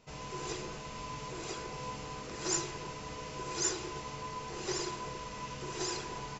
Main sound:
slide rail